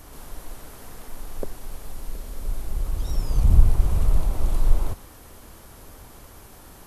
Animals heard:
Hawaii Amakihi